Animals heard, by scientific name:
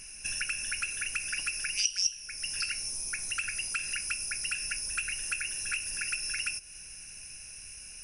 Dendropsophus minutus, Dendropsophus nanus, Leptodactylus podicipinus